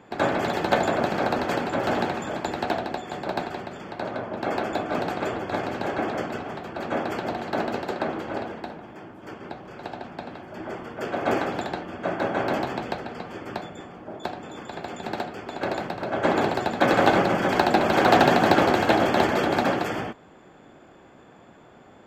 GGB 0412 Construction Sign N
Contact mic recording of a construction warning sign mounted to chain link fence on the Golden Gate Bridge in San Francisco, CA, USA near the northeast pedestrian approach, Marin County side. Recorded August 20, 2020 using a Tascam DR-100 Mk3 recorder with Schertler DYN-E-SET wired mic attached to the cable with putty. Normalized after session.
construction-sign, Golden-Gate-Bridge, contact-mic, contact-microphone, Schertler, Marin-County, San-Francisco, contact, field-recording, bridge, Tascam, mic, metal, wikiGong, DR-100-Mk3, DYN-E-SET, construction, steel, sign